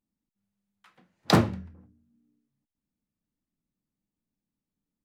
Door slamming hard
Slam the Door!